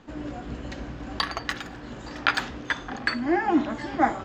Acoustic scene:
restaurant